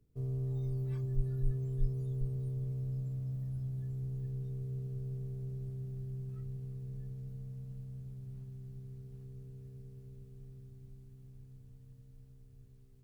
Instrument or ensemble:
grand piano